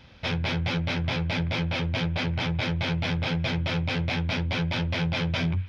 guitar rig3 picked muted riff Emaj 8-4 140BPM
recording on Guitar Rig3 with simulation Messa boogie Rectifier
rig3, guitar